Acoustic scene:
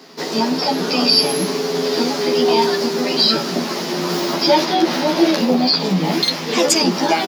bus